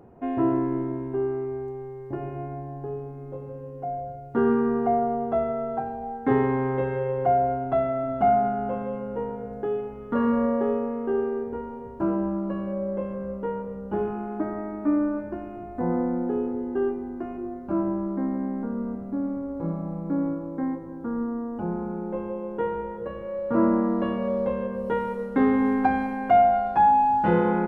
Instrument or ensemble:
solo piano